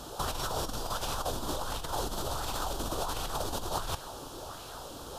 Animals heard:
Black-throated Green Warbler, Cedar Waxwing